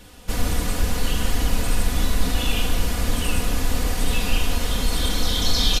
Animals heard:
Ovenbird, Red-eyed Vireo